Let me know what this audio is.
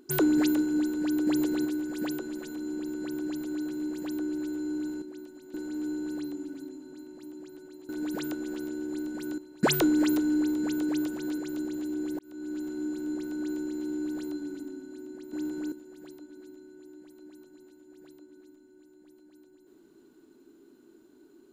Bell sound with bubbly background. Made on a Waldorf Q rack